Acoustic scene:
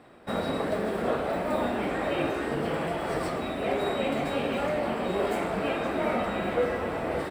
subway station